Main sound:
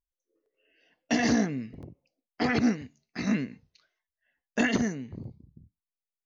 throat clearing